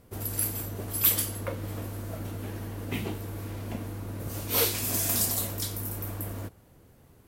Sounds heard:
footsteps, keychain, running water